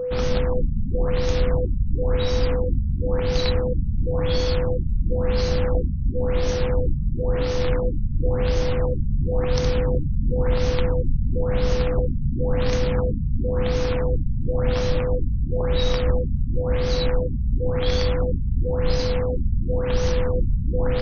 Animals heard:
Winter Wren